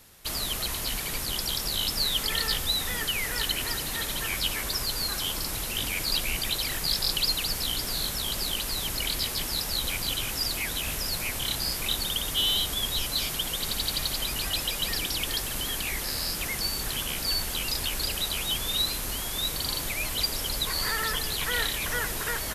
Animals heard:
Erckel's Francolin, Eurasian Skylark